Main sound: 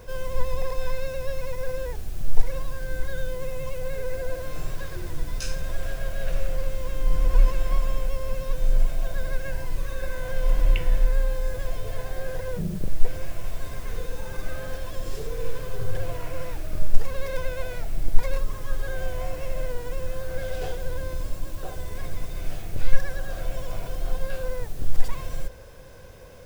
mosquito